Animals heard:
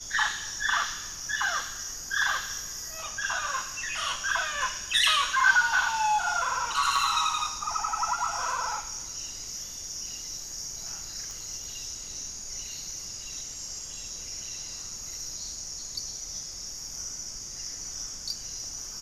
Black-faced Antthrush, Mealy Parrot